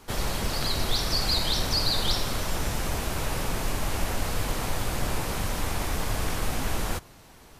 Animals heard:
Common Yellowthroat